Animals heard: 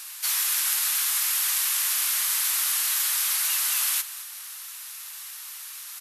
Hawaii Amakihi